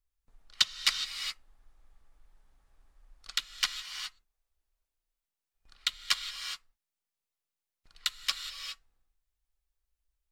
A hole puncher punches holes.
punching, punch, puncher, hole, office